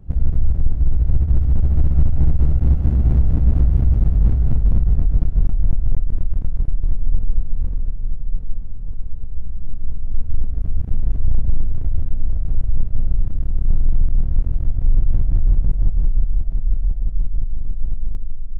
This sound is a UFO sound effect created from a waveform generator(can't remember which program I used). Nothing was thought out, sound was manipulated by ear. However, if you decide to use this in a movie, video or podcast send me a note, thx.